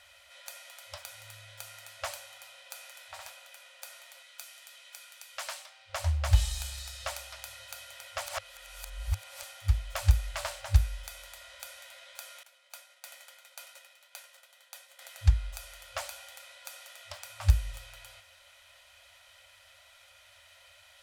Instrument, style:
drum kit, jazz